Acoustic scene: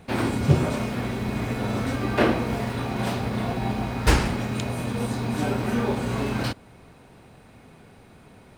crowded indoor